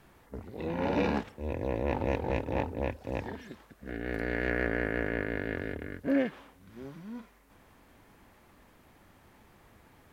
Virtahevot ääntelevät / Hippopotamus, hippos making sounds nearby in the river
Virtahevot ääntelevät joessa lähellä. Hiukan veden ääniä.
Paikka/Place: Sambia / Luangwan kansallispuisto/ Luangwa National Park
Aika/Date: 01.09.1976
Africa, Afrikka, Field-Rrecording, Virtahepo, Yleisradio